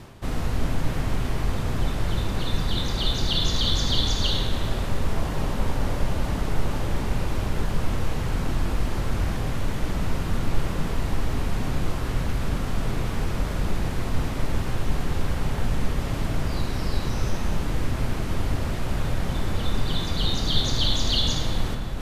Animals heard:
Black-throated Blue Warbler, Ovenbird